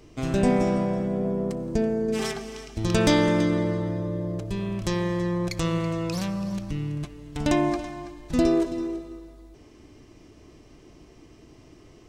an excerpt of Mompou's Cuna, played on a nylon string guitar